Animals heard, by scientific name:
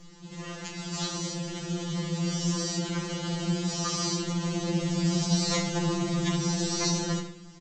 Neotibicen robinsonianus